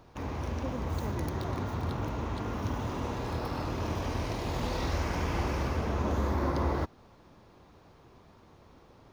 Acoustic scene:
street